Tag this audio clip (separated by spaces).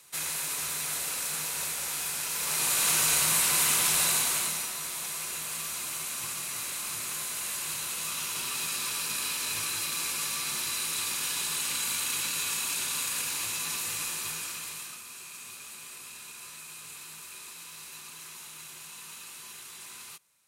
bathroom shower water